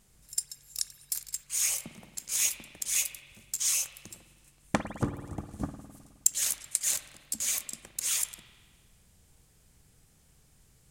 Peling Carrots
chef, EM172, LM49990, Primo, vegetables